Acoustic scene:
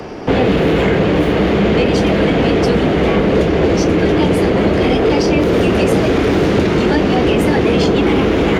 subway